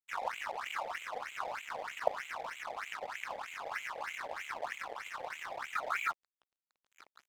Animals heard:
American Crow